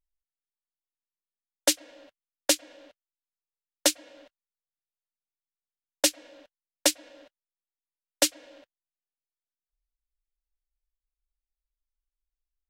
Trap Snare, 110 BPM
Drill, Snare, Trap